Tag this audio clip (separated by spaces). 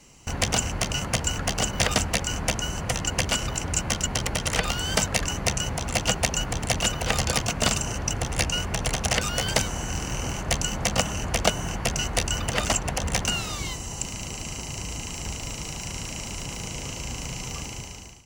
cdrom computer fan ibook laptop mac